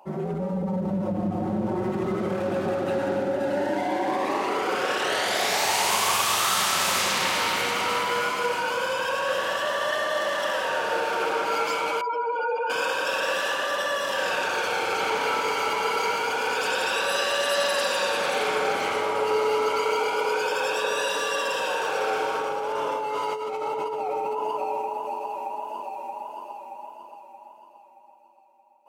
This was made with plate 140 reverbs, neve 1073 EQs, parallel processing a recording of a Triton being played into a Roland Space Echo.
uad, atmos, echo, scape, ambient, space